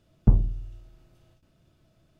One mic was on-axis and the other was off. The samples are in stereo only as to allow for more control in tone and editing.